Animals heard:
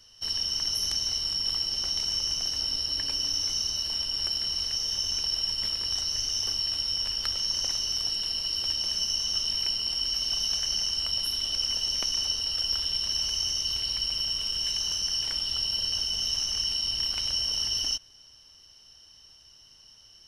White-eared Ground-Sparrow